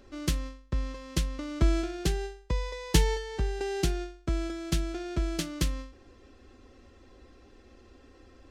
EDM Dance
I made using Synth Chords with Electronic Beats and 135 BPM. I run through Chrome Music Lab in Song Maker